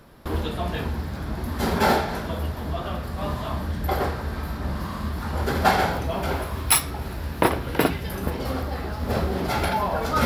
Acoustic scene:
restaurant